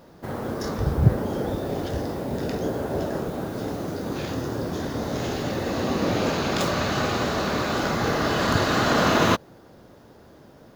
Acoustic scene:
residential area